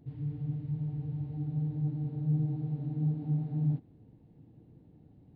Sound made from samples of a chicken.
synthetic-atmospheres, ominous, experimental, atmosphere, sad, scary, roar